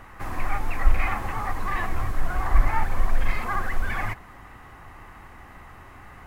Brent geese flying overhead in Essex Wetland
Numerous distant Brent geese which finally fly overhead and away. Recorded on a windy winter afternoon near Skippers Island, Hamford Water Nature Reserve, Essex, Uk. Recorded with a Zoom H6 MSH-6 stereo mic on a windy winter (January) afternoon.
Hamford-water-nature-reserve, uk, birds, honking, flapping, bird, msh-6, flight, Hamfordwater, Brent, flapping-wings, wings, essex, birdsong, zoom-h6, msh6, h6, field-recording, estuary, outside-ambient, ambience, hamford-water, stereo, nature, England, ambi, geese, flying-geese, Brent-geese